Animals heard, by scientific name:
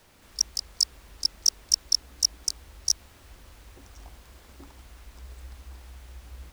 Gryllodes sigillatus